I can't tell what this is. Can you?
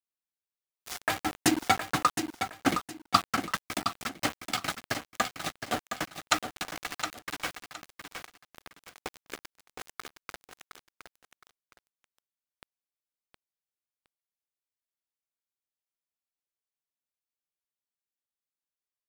Metal barrel rolling